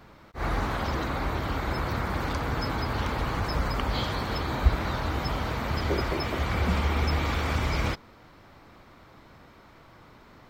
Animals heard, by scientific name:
Ornebius kanetataki